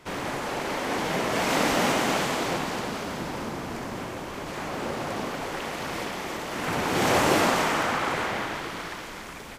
Close recording of waves crashing on the shore at Boscombe Beach, UK